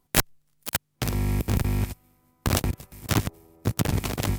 bad contact 1
this is the sound of a fake contact in electrical chain
CLICK, ELECTRICITY, CONTACT